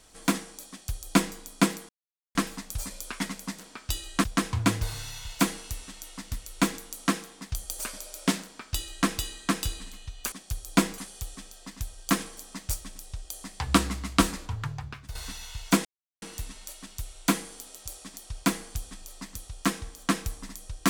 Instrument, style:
drum kit, funk